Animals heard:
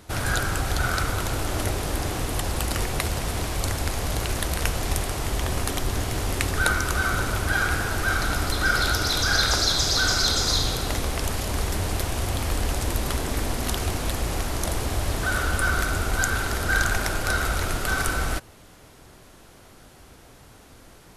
American Crow, Ovenbird